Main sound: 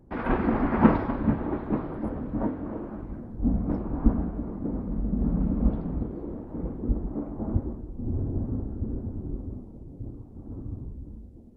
thunder